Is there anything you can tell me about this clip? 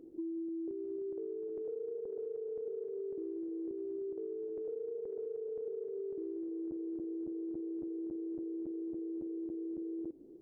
A trip-hoppish blues riff with reverb and an echo effect at the end.
trip-hop, blues, moody